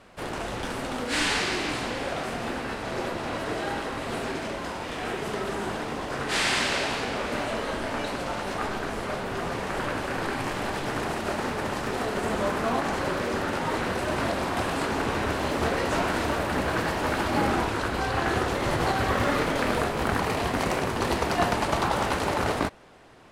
Struggling through Leningradsky railway station. Moscow
Station noises, announcements and chatter. Entering the train. Recorded with Tascam DR-40.
departure, field-recording, leningradsky, moscow, railway-station, train